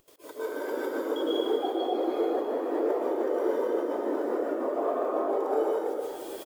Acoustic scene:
bus